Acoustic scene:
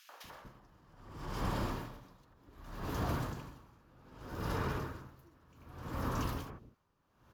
residential area